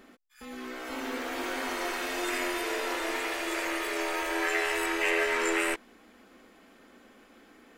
I made this with my keyboard and some pre-set synths on GarageBand. I think it has a really video game vibe to it, almost like something from System Shock or Half-Life or something like that.